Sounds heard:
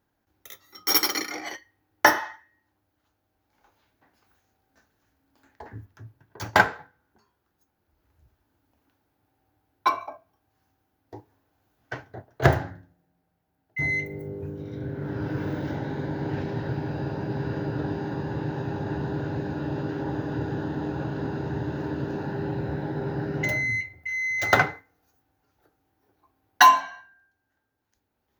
cutlery dishes, footsteps, microwave